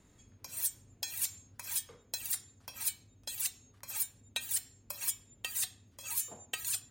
THE RATT24 1
My friend sharpening a knife at different speeds. Using a MKH60 and SoundDevices 744T HD recorder.
knife, sharpen, sharpening-knife, sharpen-knife